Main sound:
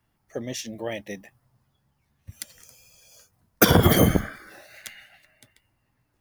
cough